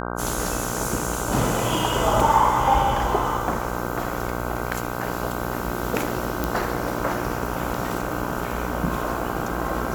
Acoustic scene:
subway station